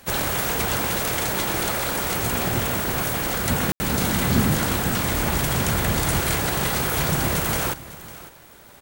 Thunder from 2nd floor balcony on laptap via usb mic.
thunder, storm, field-recording